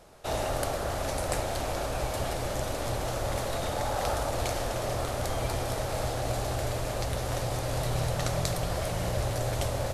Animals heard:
Great Crested Flycatcher